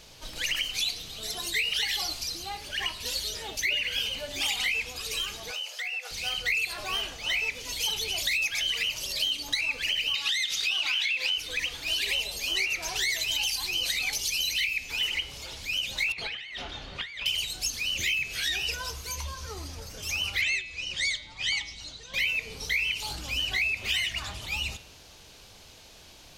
porto birdmarket 23
Porto, Portugal, 19.July 2009, Torre dos Clerigos: Tropical birds in cages on a birdmarket. Some high pitched birds in foreground, other birds and human voices in the background.
athmosphere, birdmarket, birds, city, field-recording, morning, porto, smc2009, tropical